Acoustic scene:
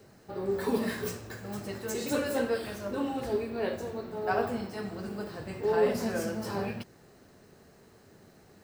cafe